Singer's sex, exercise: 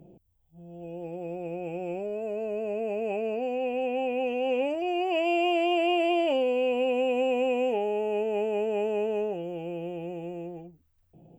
male, arpeggios